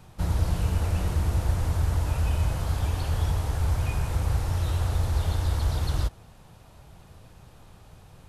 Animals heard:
Ovenbird